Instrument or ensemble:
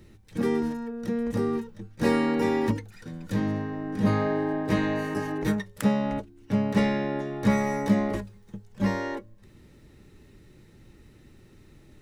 acoustic guitar